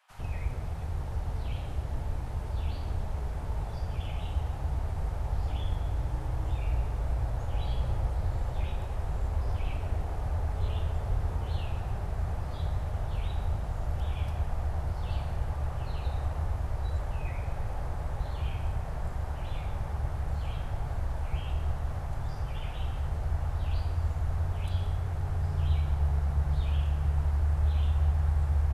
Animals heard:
Red-eyed Vireo